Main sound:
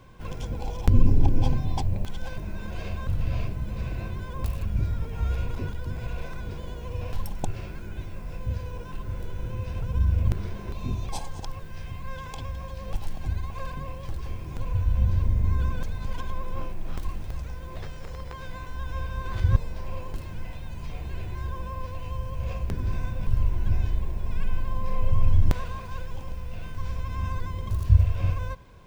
mosquito